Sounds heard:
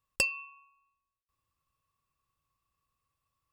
tap, glass